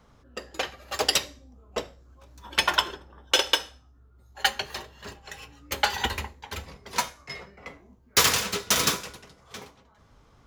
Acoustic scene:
kitchen